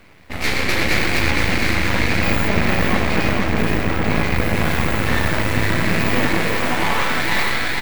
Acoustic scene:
cafe